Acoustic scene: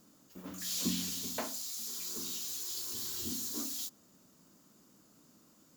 restroom